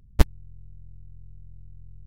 Louder pewing sound
Created using BFXR.
robot, decimated, arcade, 8-bit, machine, chip, game, computer, video-game, chippy, lo-fi, noise, retro